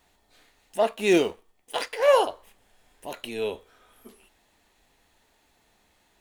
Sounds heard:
male speech and man speaking, speech, human voice